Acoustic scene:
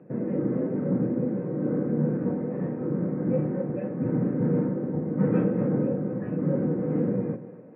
subway